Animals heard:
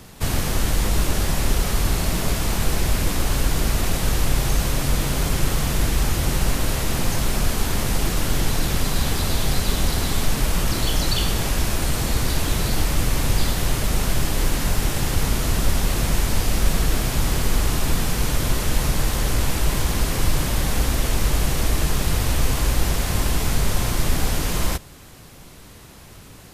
Ovenbird